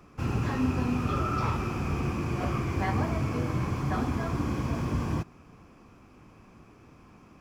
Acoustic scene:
subway